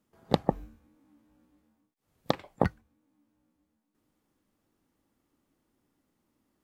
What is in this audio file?
PC, starting button variety
Starting button of PC, variety of sounds.